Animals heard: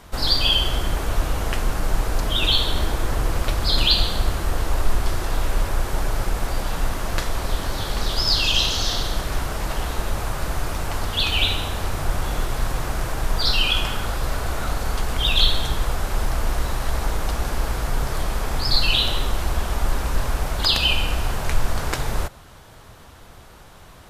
Ovenbird, Red-eyed Vireo